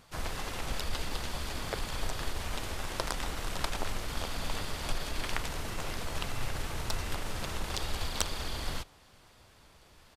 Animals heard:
Pine Warbler, Red-breasted Nuthatch